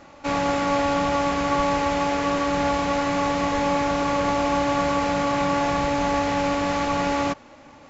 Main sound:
fan